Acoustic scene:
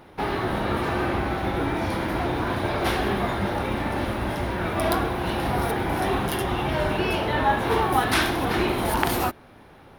crowded indoor